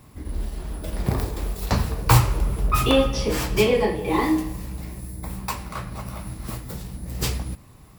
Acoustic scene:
elevator